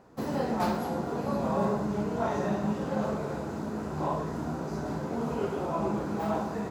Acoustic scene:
restaurant